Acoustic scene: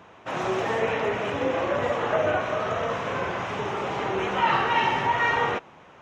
subway station